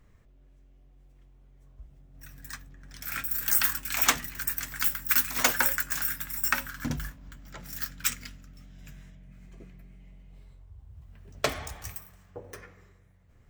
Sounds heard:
door open close, keychain